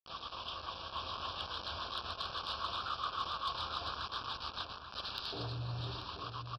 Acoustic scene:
restroom